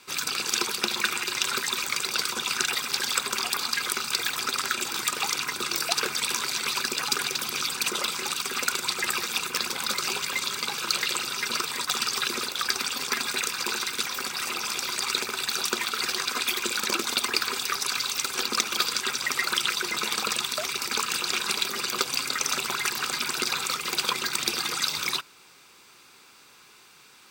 gurgling water in the mountains
gurgling water river in the mountains
air, gemericik, gurgle, mountain, river, water